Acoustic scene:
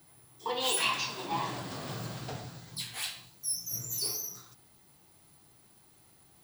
elevator